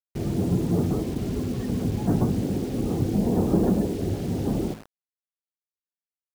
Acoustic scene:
subway